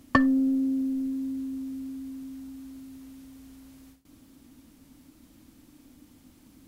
Tape Kalimba 1
Lo-fi tape samples at your disposal.
collab-2, Jordan-Mills, kalimba, lo-fi, lofi, mojomills, tape, vintage